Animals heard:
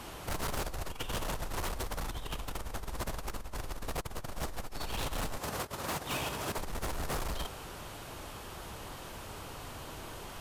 Red-eyed Vireo